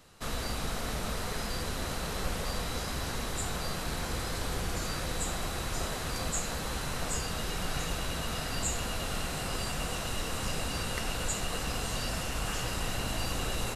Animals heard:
Rufous-capped Warbler